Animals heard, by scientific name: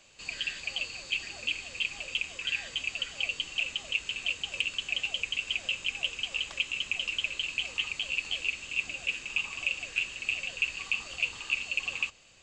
Boana prasina, Elachistocleis bicolor, Physalaemus cuvieri, Scinax perereca, Sphaenorhynchus surdus